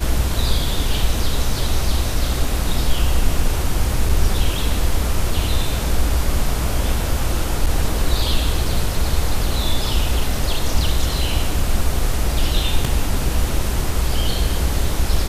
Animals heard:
Blue-headed Vireo, Ovenbird